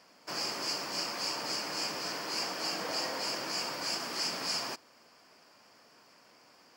summer atmosphere full of cicadas. Recorded in mono with a Rode videomic.
mono, summer, cicada